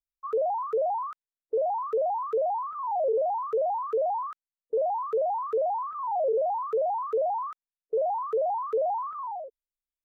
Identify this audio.
I worked on the basis of a whistle by integrating an acceleration of the tempo that I duplicated periodically (every two times ) to give rhythm to the sound. Then I added a silence, then I reversed some of its body to give a real melody.